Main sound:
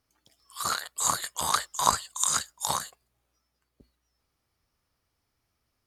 throat clearing